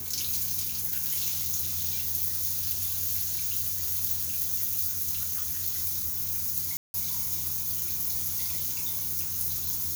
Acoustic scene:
restroom